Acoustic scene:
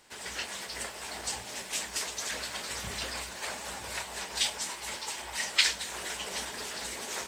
restroom